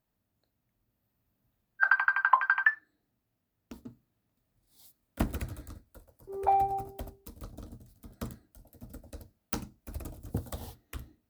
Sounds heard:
keyboard typing, phone ringing